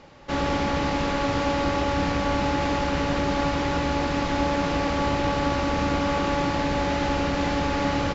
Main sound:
fan